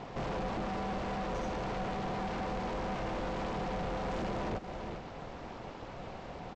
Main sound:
fan